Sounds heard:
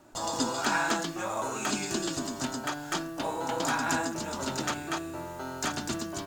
acoustic guitar, piano, human voice, keyboard (musical), musical instrument, music, guitar, plucked string instrument